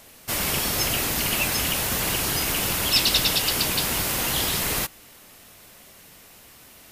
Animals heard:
Speckled Mousebird